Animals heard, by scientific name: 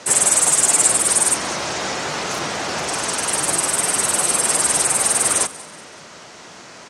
Tettigonia cantans